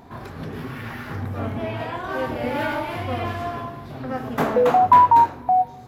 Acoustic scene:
cafe